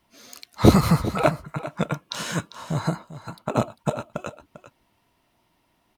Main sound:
laughter